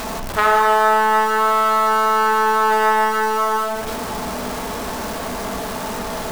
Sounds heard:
trumpet, brass instrument, musical instrument, music